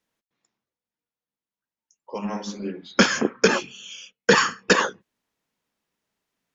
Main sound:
cough